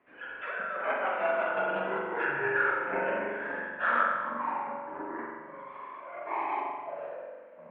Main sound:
laughter